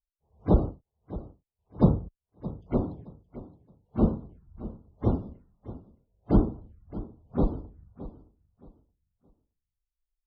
Powerfull Whooshes 1
Processed whoosh recordings for your motion graphic, fight scenes... or when you just need a little whoosh to you sound design :) Add reverb if needed and it's ready to go.
If you use them you can send me a link.